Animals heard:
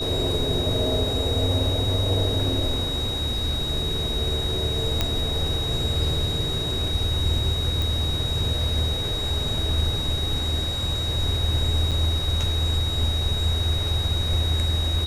American Goldfinch, Cedar Waxwing